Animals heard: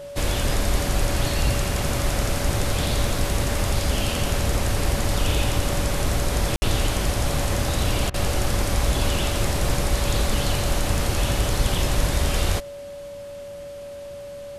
Red-eyed Vireo